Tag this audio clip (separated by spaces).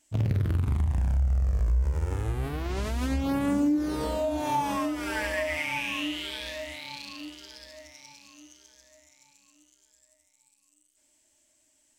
digital future sfx weird acid soundeffect fx sound-design electronic sci-fi synth freaky